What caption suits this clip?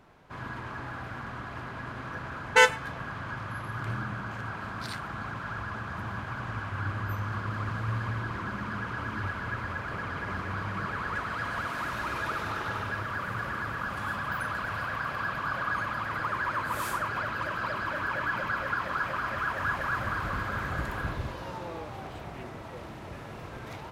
Street Sounds 2
Zoom H2N recording of street sounds on Main Street, Winnipeg Manitoba, Canada.